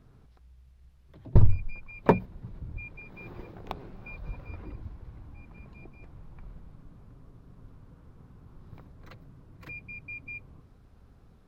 Car Door Porter Beeps Muffled
A car door opening followed by the open door alert beeps. Sounds a bit muffled.
Recorded with Edirol R-1.
alarm, alert, attention, beeps, car, door, inside, muffled, opening, opens